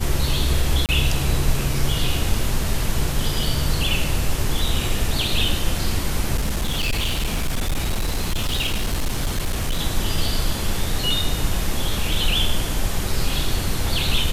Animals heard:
Eastern Wood pewee, Red-eyed Vireo